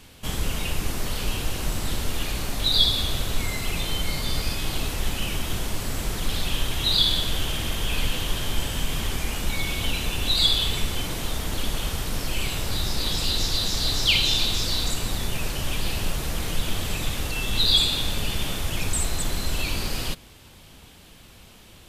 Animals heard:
Black-throated Blue Warbler, Blue-headed Vireo, Hairy Woodpecker, Hermit Thrush, Ovenbird, Red-eyed Vireo